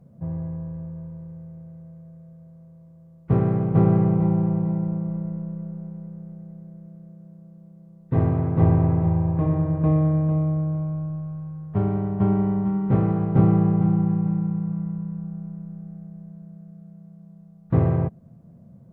piano - 100bpm - C
An electric piano loop with echo in C. Four bars, but clipped at the end, so you may need to edit. Created in Reason 2.5.
100bpm, echo, electric, electric-piano, piano